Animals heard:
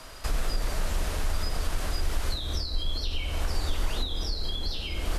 Rufous-breasted Wren